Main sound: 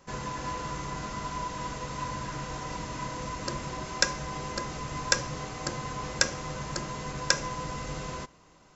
valve